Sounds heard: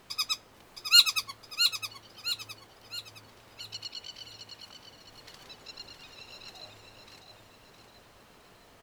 bird vocalization and bird call and bird song, bird, wild animals, animal